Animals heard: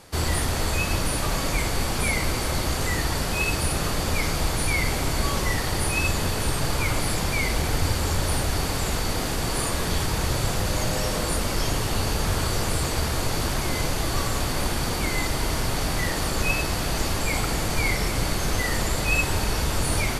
Yellow-backed Oriole